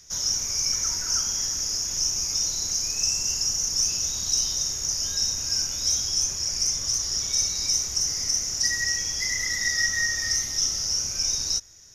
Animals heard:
Black-faced Antthrush, Collared Trogon, Dusky-capped Flycatcher, Dusky-capped Greenlet, Fasciated Antshrike, Hauxwell's Thrush, Piratic Flycatcher, Thrush-like Wren, Undulated Tinamou, Yellow-margined Flycatcher, unidentified bird